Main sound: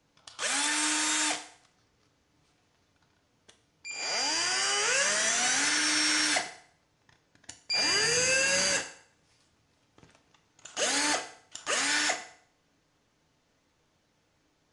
power drill